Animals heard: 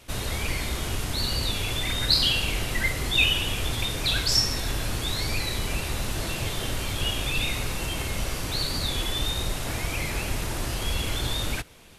Eastern Wood-Pewee, Gray Catbird, Great Crested Flycatcher